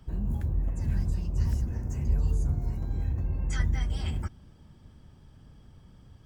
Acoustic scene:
car